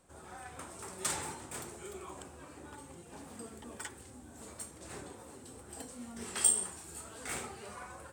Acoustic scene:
restaurant